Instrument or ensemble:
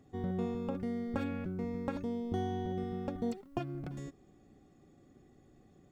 acoustic guitar